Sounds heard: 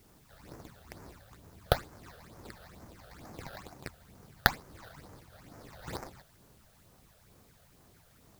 zipper (clothing), domestic sounds and home sounds